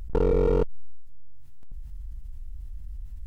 Once upon a time this was a drum sound that was processed through a Nord Modular synth.
beep, error, noise